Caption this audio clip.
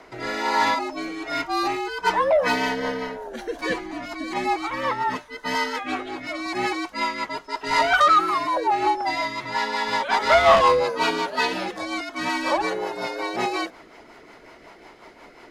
Dog singing, while accordion is being played. Voices in background. Norwegian. Tascam DR-100.
dog, accordion, bark, laughter